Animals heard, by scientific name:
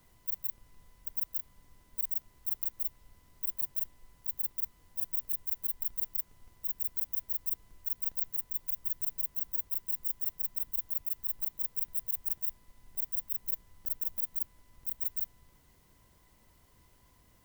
Sepiana sepium